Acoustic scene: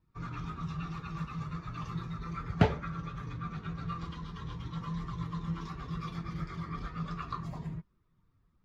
restroom